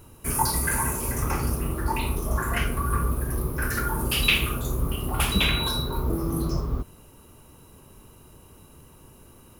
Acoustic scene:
restroom